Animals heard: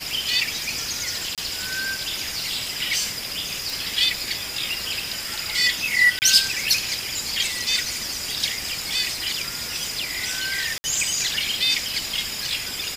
African Bare-eyed Thrush